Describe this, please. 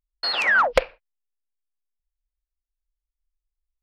shutting off analog radio 2
An effect I put together with a oscilloscope sound borrowed from Urupin (210521) and snapping my fingers played back at 25% speed.
analog, electronic, radio, shortwave